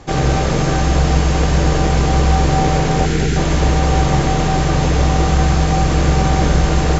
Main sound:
fan